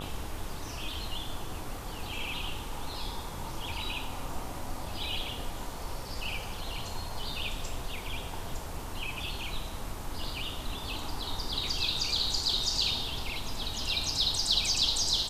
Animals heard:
Black-throated Green Warbler, Ovenbird, Red-eyed Vireo